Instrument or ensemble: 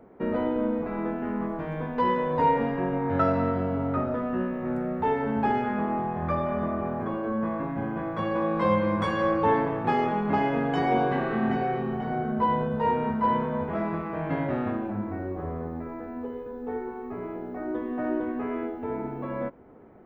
solo piano